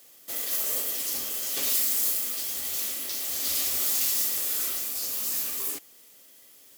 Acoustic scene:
restroom